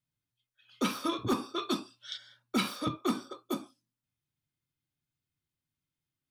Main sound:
cough